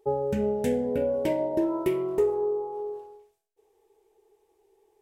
This is the sound of a Shaktipan recorded in Biella-Italy.
It was tested just after tuning this beautiful piece of art.
Shell Material used is Nitrated Steel.
Duration of Making: 98 Days
Maker: Andrea Tonella aka. Shaktipan.